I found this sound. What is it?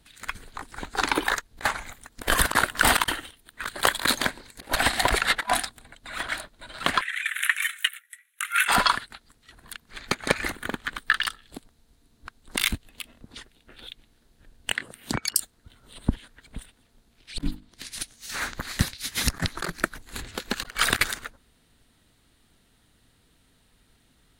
Breaking large ice
Here's a really cool sample I must thank the bad weather here on the east coast for :) I managed to get a really cool recording of a large piece of ice cracking when I stomped on it. It really turned out nice and I only had to do minimal noise-reduction in post-pro. There are some really meaty cracks and snaps starting around the first 1/4 of the file. Cheers!